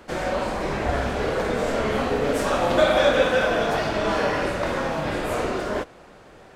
Restaurant ambience
This was recorded with an H6 Zoom recorder at a bar called 28 degrees thirst and thought it would work well for a restaurant, bar or any similar public setting for background noise.
atmosphere, ambience, atmospheres, general-noise, background, field-recording, soundscape, public, OWI, roomtones, ambiance, people, roomtone, ambient